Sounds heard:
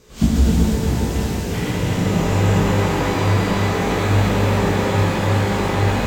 footsteps, microwave